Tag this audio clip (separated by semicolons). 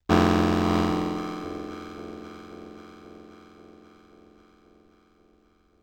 110; acid; blip; bounce; bpm; club; dance; dark; dub-step; effect; electro; electronic; glitch; glitch-hop; hardcore; house; lead; noise; porn-core; processed; random; rave; resonance; sci-fi; sound; synth; synthesizer; techno; trance